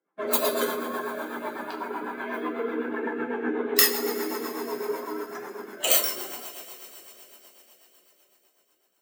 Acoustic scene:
kitchen